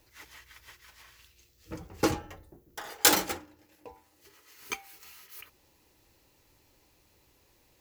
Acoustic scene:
kitchen